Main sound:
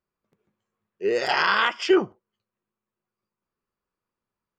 sneeze